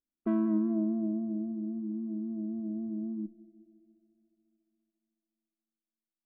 another simple pad